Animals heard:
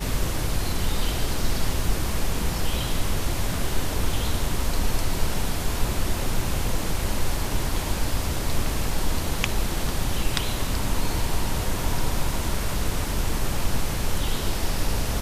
Red-eyed Vireo